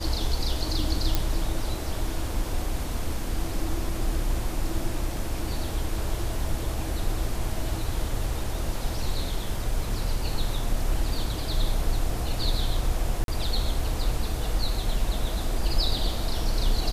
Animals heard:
American Goldfinch, Black-throated Green Warbler, Ovenbird